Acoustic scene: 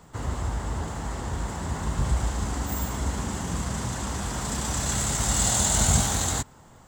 street